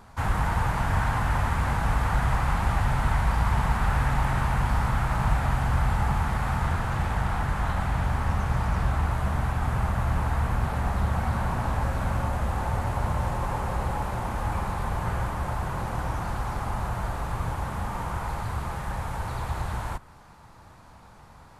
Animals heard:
American Goldfinch, Chestnut-sided Warbler